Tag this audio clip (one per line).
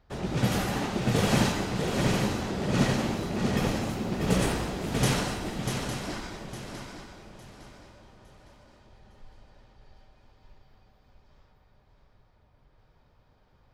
field
recording
Train